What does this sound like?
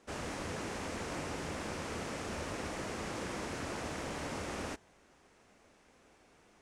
08.River-Foyers-Rapids
Recording of the rapids on Foyers River.
field-recording, rapids, river